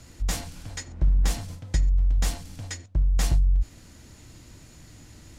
Breaks Fat Hammer Beat 03
big beat, dance, funk, breaks
beat, big, breaks, dance, funk